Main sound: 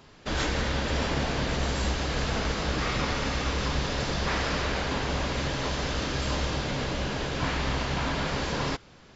fan